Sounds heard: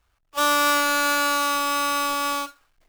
wind instrument and woodwind instrument, musical instrument, music